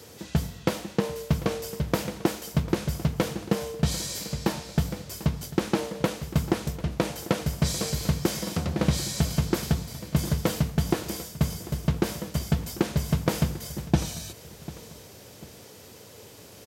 zeprock groove
drum part from song, "a la bonham" style 95 bpm